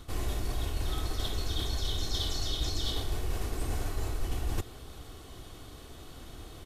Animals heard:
Ovenbird